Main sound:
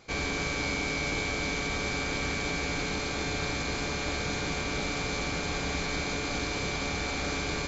pump